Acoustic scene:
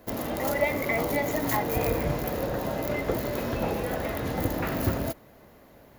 subway station